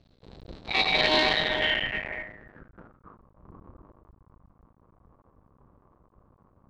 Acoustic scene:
elevator